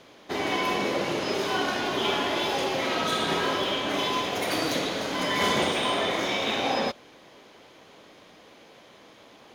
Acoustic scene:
subway station